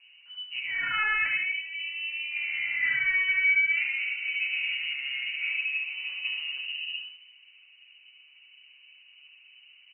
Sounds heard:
growling, cat, domestic animals and pets, animal